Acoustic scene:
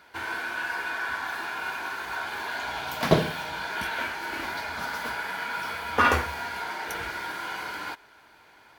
restroom